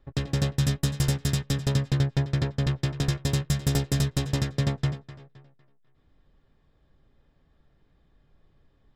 27 ca dnb layers
These are 175 bpm synth layers background music could be brought forward in your mix and used as a synth lead could be used with drum and bass.
sample, fx, samples, background, multi, layers, lead, layer, synth, bass, drum